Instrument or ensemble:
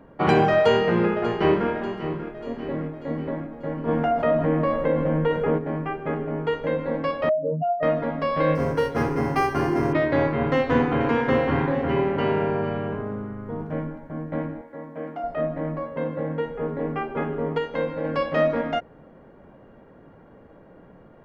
solo piano